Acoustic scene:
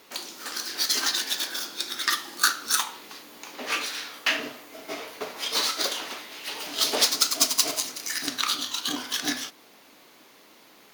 restroom